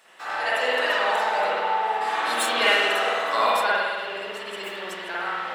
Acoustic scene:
cafe